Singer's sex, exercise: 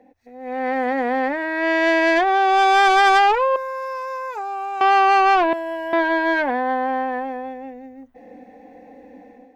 male, arpeggios